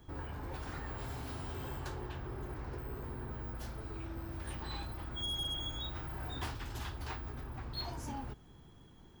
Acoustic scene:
bus